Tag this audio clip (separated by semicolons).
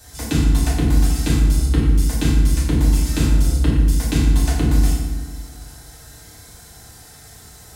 126-bpm; beat; drum-loop; groove; house; loop; minimal-house; rhythm